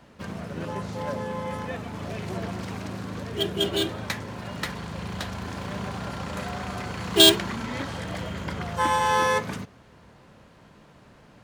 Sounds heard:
motor vehicle (road), vehicle